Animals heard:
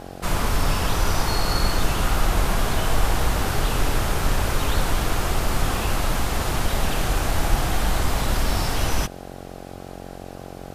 Black-throated Green Warbler, Red-eyed Vireo